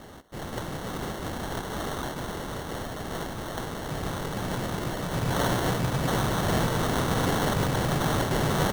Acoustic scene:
subway